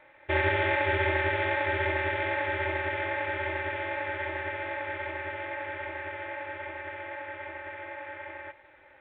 sad scream2 fx
scream, sounddesign, ghost